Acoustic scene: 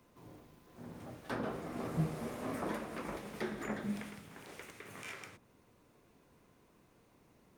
elevator